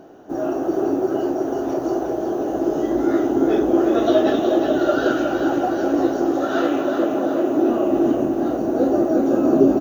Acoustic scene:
park